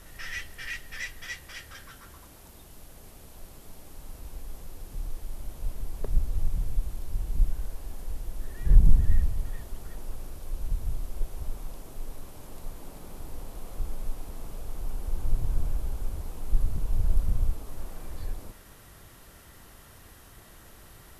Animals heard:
Erckel's Francolin, Hawaii Amakihi